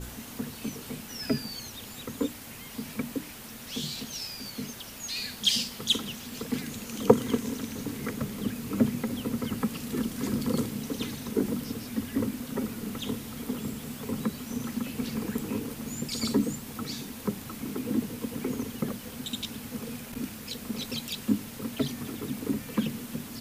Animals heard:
Rufous Chatterer